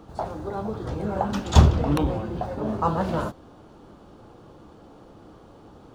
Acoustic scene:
crowded indoor